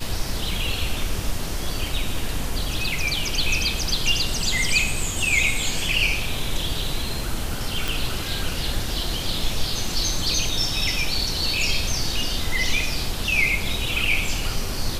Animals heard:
American Robin, Black-and-white Warbler, Indigo Bunting, Ovenbird, Red-eyed Vireo